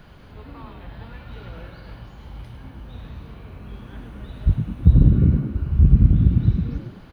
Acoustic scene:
residential area